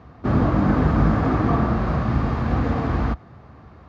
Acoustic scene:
residential area